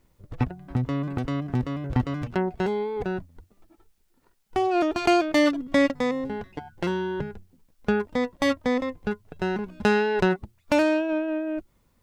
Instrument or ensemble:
acoustic guitar